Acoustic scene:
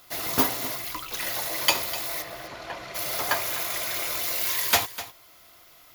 kitchen